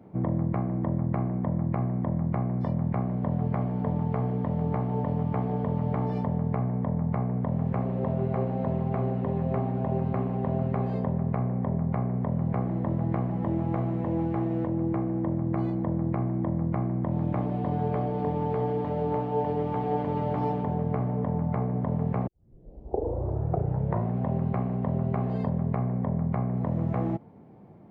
Dangerous City
danger sound for videos and games scenes
Danger, effect, fx, game, movie, sfx, sound